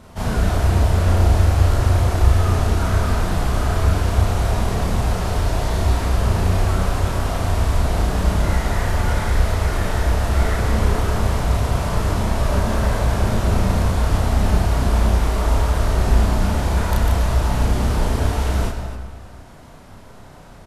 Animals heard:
American Crow